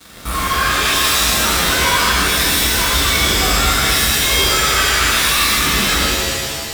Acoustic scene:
residential area